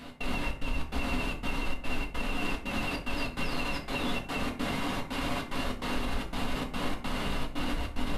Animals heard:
Cabanis's Ground-Sparrow